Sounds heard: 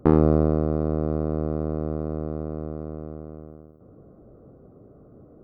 keyboard (musical), musical instrument, music